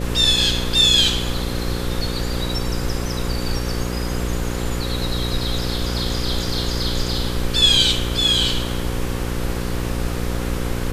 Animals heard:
Blue Jay, Ovenbird, Winter Wren